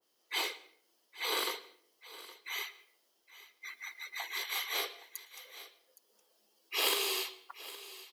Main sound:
sniff